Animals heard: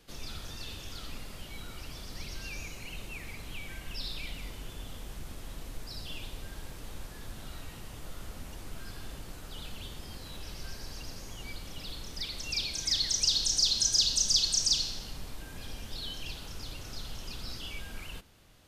American Crow, Black-throated Blue Warbler, Blue Jay, Ovenbird, Red-eyed Vireo, Rose-breasted Grosbeak